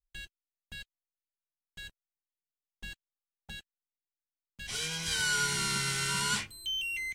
I recorded this safe in my hotel room in Italy using an ipod touch 3G with blue mikey 2 and FiRe 2 recording app.